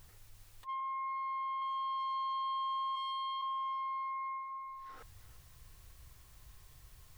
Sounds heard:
wind instrument and woodwind instrument, musical instrument, music